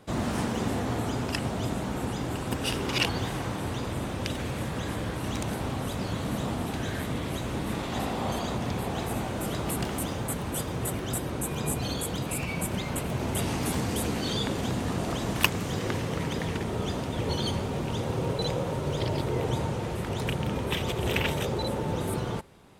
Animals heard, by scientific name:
Yoyetta celis